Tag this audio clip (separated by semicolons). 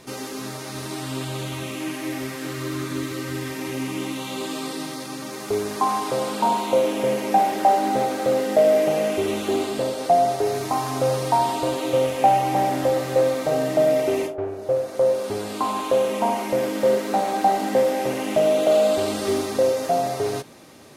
Free; Hip; Hop; Melody; Music; Sound